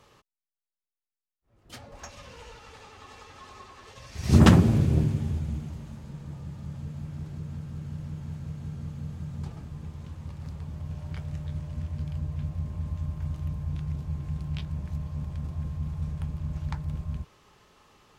1950 Ford Mercury ignition and slow cruise
Recorded on Zoom H4N with Rode NTG-3.
The sound a vintage 1950 Ford Mercury car with v8 engine starting up and cruising slowly recorded from outside.
ford, start